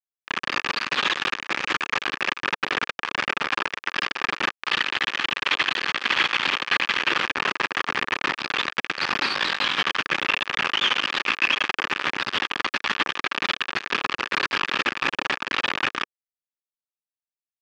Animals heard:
Black-and-white Warbler, Eastern Wood pewee, Hairy Woodpecker, Mourning Warbler, Ovenbird, Red-eyed Vireo, Scarlet Tanager